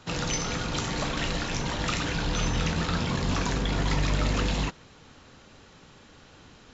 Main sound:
pump